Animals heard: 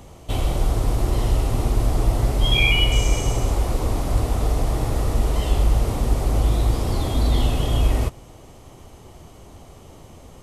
Veery, Wood Thrush